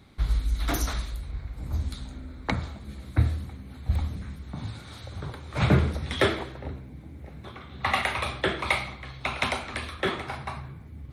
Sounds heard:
footsteps, keyboard typing, window open close